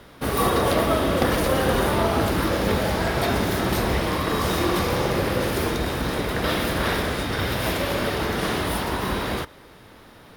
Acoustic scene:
subway station